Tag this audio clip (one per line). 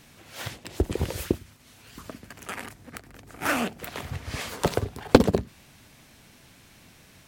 abrindo
bolsa
ziper